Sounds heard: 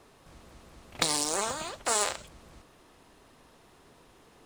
fart